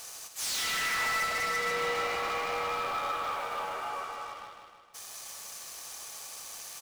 Magic, Spell, Sorcery, Enchant, Appear, Ghost.
appear, fantasy, Magic